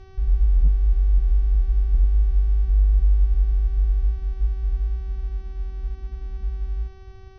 Deep Bass For A Depressing Video
This is a bass I have created out of my deep breath
bass, breath, deep, ambient, low, dark